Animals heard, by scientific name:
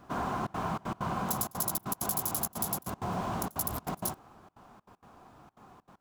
Chorthippus corsicus